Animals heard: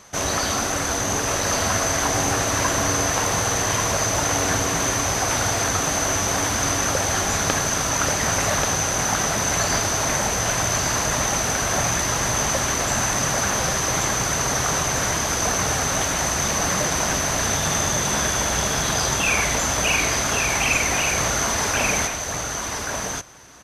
Boat-billed Flycatcher